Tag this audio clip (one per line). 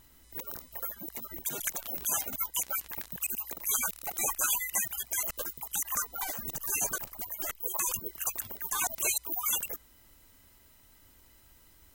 broken-toy
circuit-bending
digital
micro
music
noise
speak-and-spell